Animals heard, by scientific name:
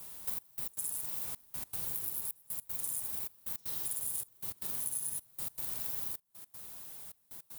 Pseudochorthippus parallelus